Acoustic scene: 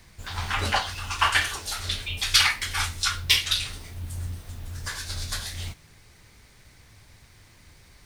restroom